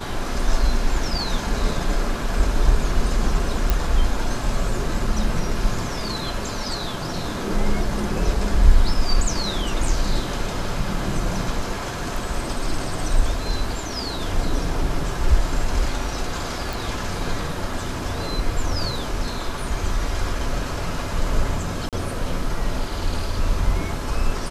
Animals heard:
Rufous-collared Sparrow, Yellow-faced Grassquit